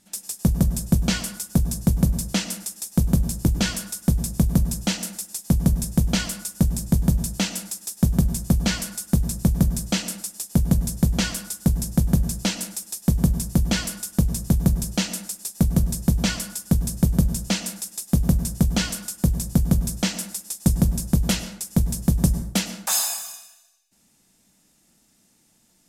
Old Hip hop drum beat
130-bpm, 95bpm, bass, beat, boombap, bottle, break, breakbeat, cleaner, container, dance, dnb, drum, drum-loop, drums, food, funky, groovy, hiphop, loop, percussion-loop, plastic, quantized, rubbish, sandyrb, stand, sticks, vacuum, water